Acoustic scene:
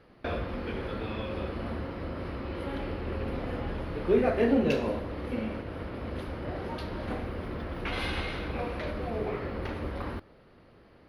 subway station